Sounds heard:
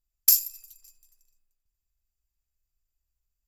tambourine, percussion, musical instrument, music